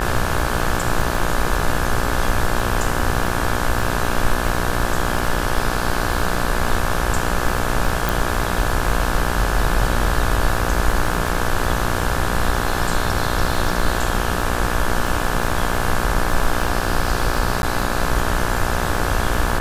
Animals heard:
Ovenbird, Pine Warbler